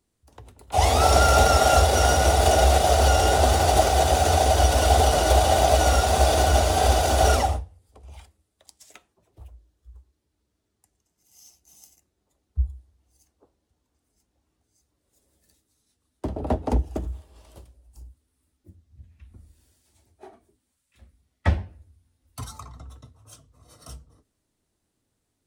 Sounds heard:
coffee machine